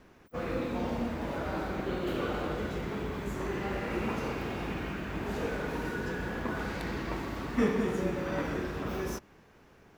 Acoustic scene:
crowded indoor